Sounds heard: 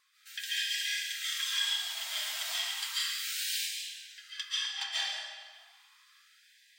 cutlery dishes, running water